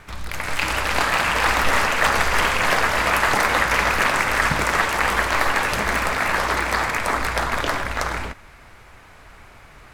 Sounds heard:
applause, human group actions